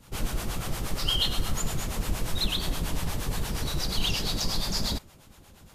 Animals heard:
Blue-headed Vireo, Ovenbird, Red-eyed Vireo, Unknown